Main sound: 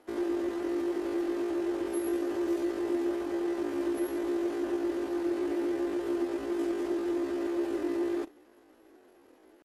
pump